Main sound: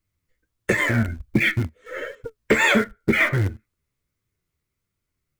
cough